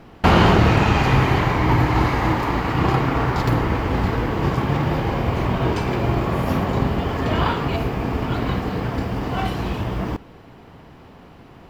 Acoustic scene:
residential area